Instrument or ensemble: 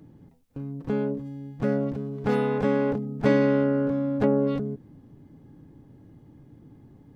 acoustic guitar